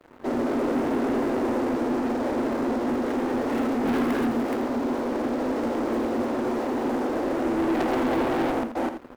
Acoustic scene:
bus